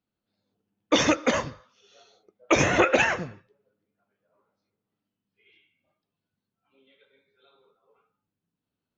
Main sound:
cough